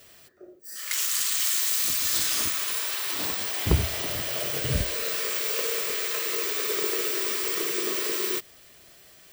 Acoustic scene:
restroom